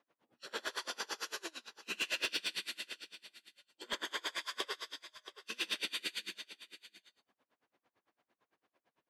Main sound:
sneeze